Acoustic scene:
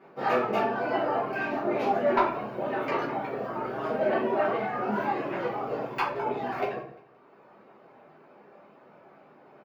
restaurant